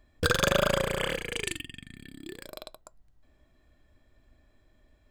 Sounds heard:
burping and eructation